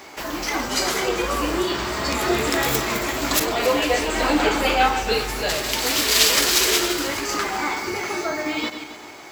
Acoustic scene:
crowded indoor